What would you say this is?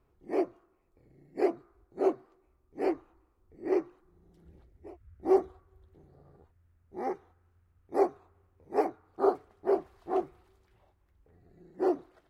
Koira haukkuu / Dog barking, a big dog, exterior (Irish wolfhound)
Iso koira haukkuu ulkona. (Irlanninsusikoira).
Paikka/Place: Suomi / Finland / Vihti, Vanjärvi
Aika/Date: 28.04.1990